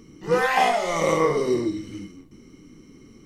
Damaged 4 - The Ridge - Host
Part of a screaming mutant I made for a student-game from 2017 called The Ridge.
Inspired by the normal zombies in Left 4 Dead.
Recorded with Audacity, my voice, friends and too much free-time.
mutated, mutant, zombie, scary, crazy, bioshock, left4dead, mutation, sci-fi, fear, alien, screaming, monster, attack, thrill, terror, horror, criminal, creepy